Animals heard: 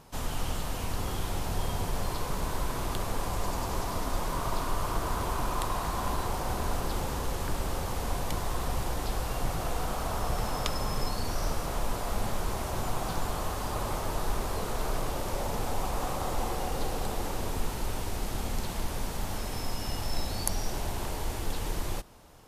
American Robin, Black-throated Green Warbler